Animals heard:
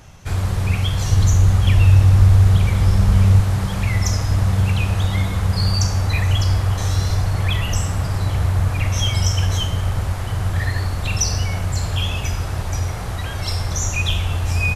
Gray Catbird